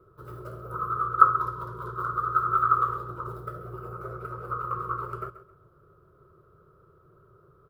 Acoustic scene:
restroom